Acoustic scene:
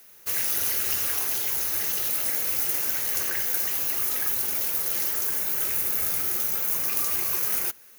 restroom